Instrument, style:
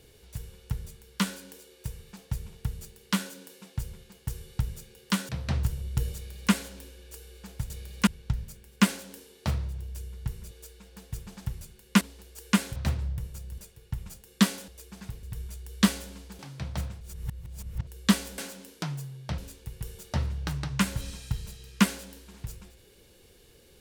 drum kit, afrocuban